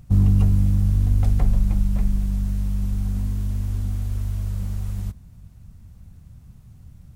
Acoustic bass test 2
Superlux S241/U3 small diaphragm condenser mic_Schertler UNICO II_Tascam RW4U_no editing and no effects
clamp, superlux, test, u3